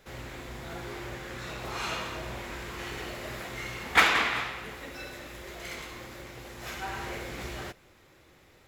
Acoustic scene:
restaurant